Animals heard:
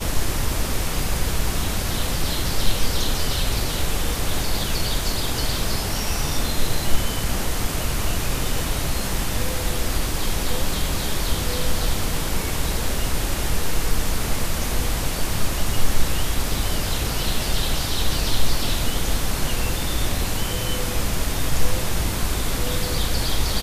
Black-throated Green Warbler, Hermit Thrush, Mourning Dove, Ovenbird, Purple Finch, Rose-breasted Grosbeak